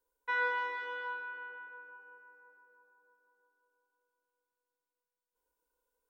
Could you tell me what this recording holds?
Trumpet Musical Orgasm
Musical representation of a climax. Thanks to Tony Boldt for playing the trumpet.
brass, climax, musical, orgasm, pleasure, reverb, trumpet